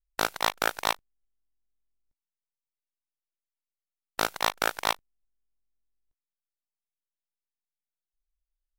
A short electronic noise loosely based on a frog croaking in the yard.
toad, electronic, ambience, evening, noise, water, pond, morning, ambient, croak, frogs